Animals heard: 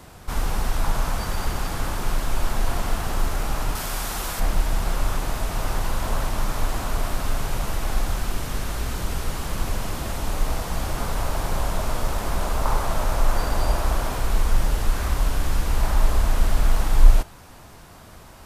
Black-throated Green Warbler